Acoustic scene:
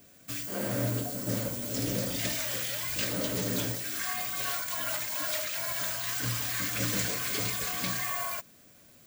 kitchen